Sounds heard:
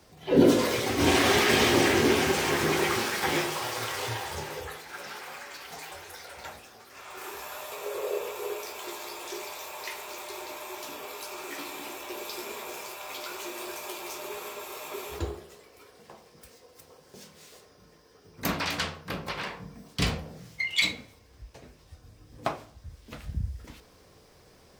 door open close, footsteps, running water, toilet flushing